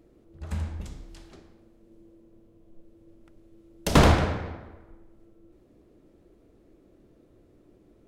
Puerta cerrada y abierta
Sonido de una puerta al abrirse y cerrarse.
Grabado con una grabadora H4.
golpe, puerta